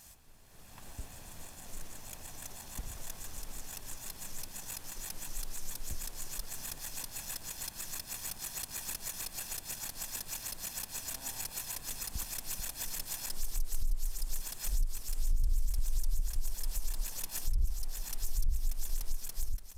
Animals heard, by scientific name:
Chorthippus apricarius